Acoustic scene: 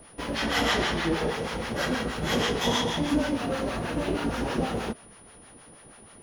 restaurant